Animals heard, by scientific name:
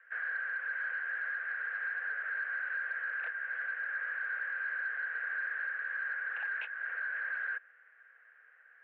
Magicicada septendecula